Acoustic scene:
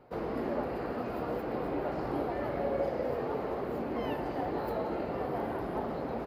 crowded indoor